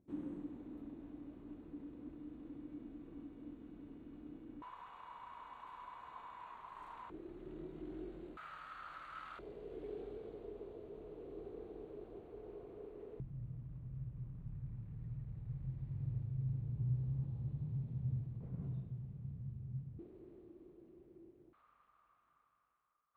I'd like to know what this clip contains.
A binaural recording of the busy Charles Street, which has a large number of bus stops. This makes this particular spot very noisy. To get the best effect please listen to this with headphones.
bus, field-recording, soundmap